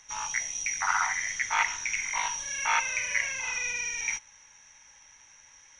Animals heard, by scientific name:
Phyllomedusa sauvagii, Physalaemus albonotatus, Pithecopus azureus, Scinax fuscovarius